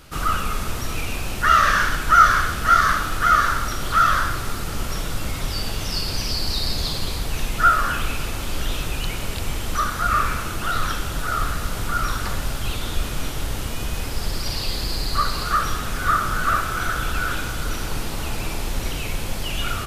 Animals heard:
American Crow, American Robin, Louisiana Waterthrush, Pine Warbler, Red-breasted Nuthatch